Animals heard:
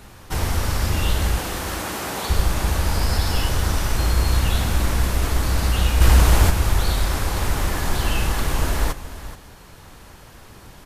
Black-throated Green Warbler, Red-eyed Vireo